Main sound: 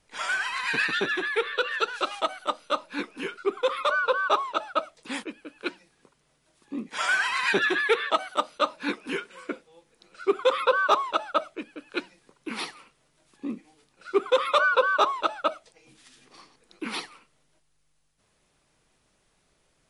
laughter